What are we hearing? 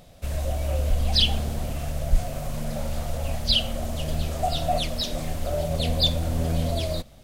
Las Cruces morning doves
This is a field recording from my friend Walker's yard in Las Cruces, NM that I made on a band tour in May 2006. There is a horse running by on the road at one point and some dogs in the background, but the morning doves stand out the most and sound really beautiful at points.
AudioTechnica AT22 > Marantz PMD660 > edited in Wavelab
field-recording, morning-doves, las-cruces, birds